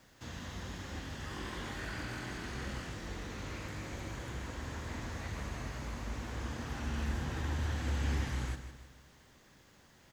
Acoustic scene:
street